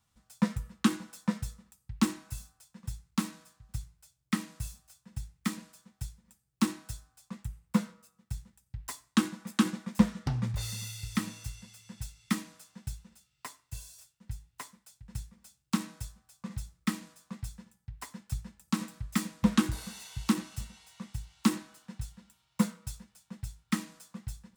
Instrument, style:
drum kit, rock